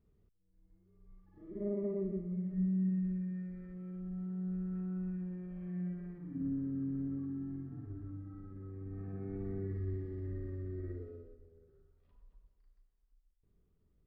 Processed Exuberant Yelp Howl 3
This is a processed version of the Exuberant Yelp Howl in my Sled Dogs in Colorado sound pack. It has been time stretched and pitch shifted. The original sound file was the happy cry of an Alaskan Malamute. Recorded on a Zoom H2 and processed in Peak Pro 7.
bark, dog, howl, husky, Malamute, moan, pitch-shift, sled-dog, time-stretched, wolf, yelp